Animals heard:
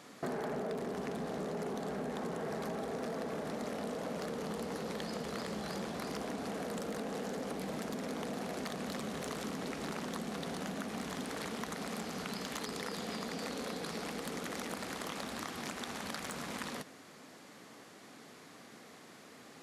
American Goldfinch